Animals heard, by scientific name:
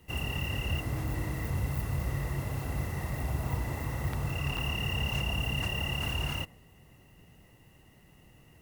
Oecanthus californicus